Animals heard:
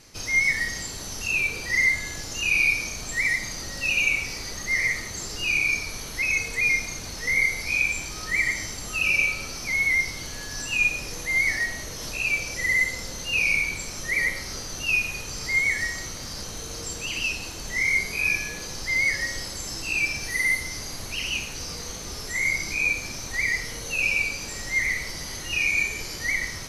Black-billed Thrush, Black-faced Antthrush, Undulated Tinamou